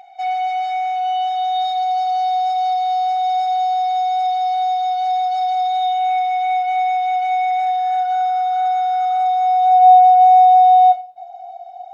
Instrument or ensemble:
baroque alto recorder